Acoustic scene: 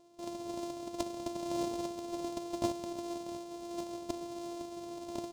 park